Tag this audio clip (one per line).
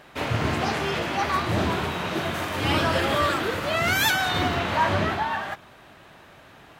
ambiance
children
city
crowd
field-recording
parade